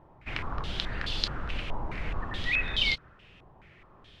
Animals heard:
Ovenbird, Red-eyed Vireo, Unknown, Wood Thrush